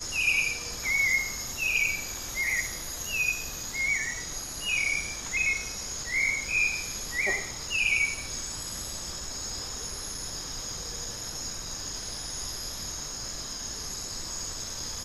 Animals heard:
Amazonian Motmot, Gray-fronted Dove, Hauxwell's Thrush